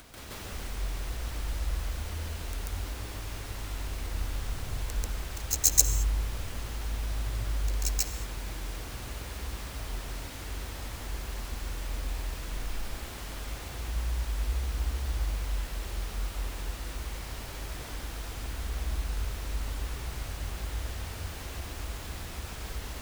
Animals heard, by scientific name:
Chorthippus biguttulus